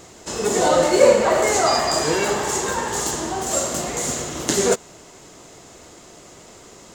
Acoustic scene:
subway station